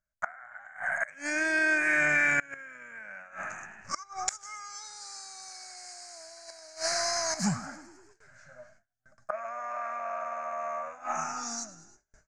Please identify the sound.
Man Grunt1
Grunt, man, voice